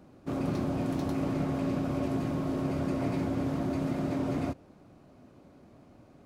turning on a dryer